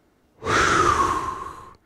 "Phew" - Relieved Male
My buddy says, "phew" in a windy wooshy type way, as he wipes the nervous sweat from his brow. He was on the Maury show and found out HE IS NOT THE FATHER.
whoosh, breath, woosh, voice, speech, whew, male, relieved, man, vocal, phew, human, relief, air, wind